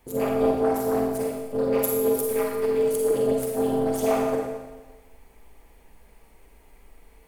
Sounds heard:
speech, human voice